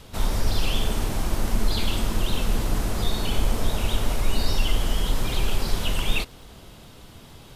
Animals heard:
Black-capped Chickadee, Black-throated Blue Warbler, Red-eyed Vireo, Scarlet Tanager